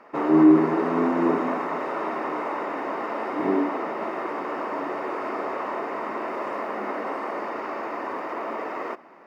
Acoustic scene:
street